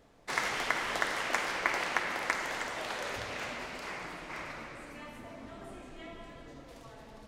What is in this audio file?
cathedral applause
The applauses after a choir concert in a cathedral I've recorded last week. Hope someone will find in useful :)
hand-clapping, applauding, applause, auditorium, clapping, audience, cathedral, clap